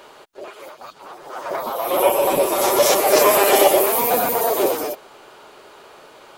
space fart
A highly distorted flatulation sound done with the mouth (mouth fart)
distorted, human, flatulation